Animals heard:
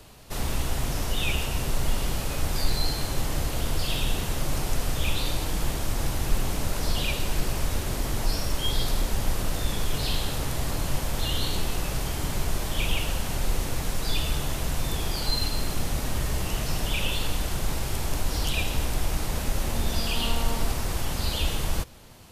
Blue Jay, Broad-winged Hawk, Red-eyed Vireo